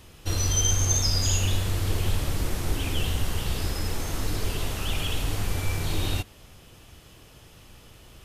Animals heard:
Black-throated Green Warbler, Hermit Thrush, Red-eyed Vireo